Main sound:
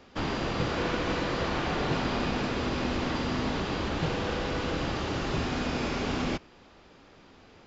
slide rail